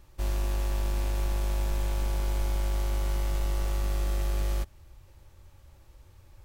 19-Canal d'Energie (Métabolisme+Duodénome)+
Concept, Empathie, ologie, Rh